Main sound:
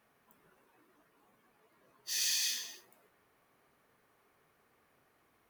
sigh